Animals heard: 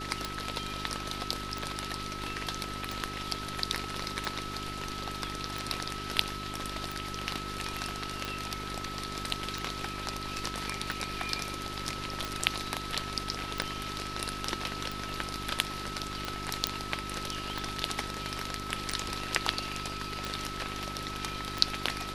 Apapane, Iiwi